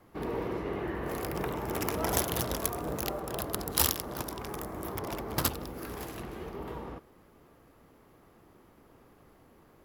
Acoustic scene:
subway station